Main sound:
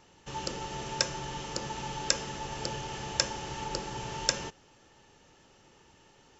valve